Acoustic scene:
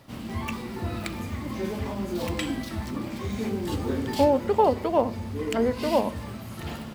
restaurant